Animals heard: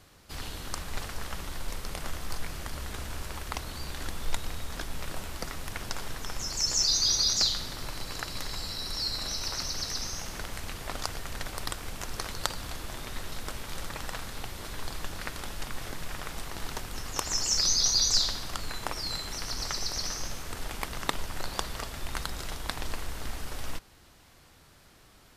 Black-throated Blue Warbler, Blackburnian Warbler, Chestnut-sided Warbler, Eastern Wood pewee, Pine Warbler